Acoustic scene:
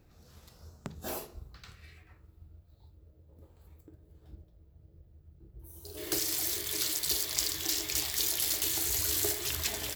restroom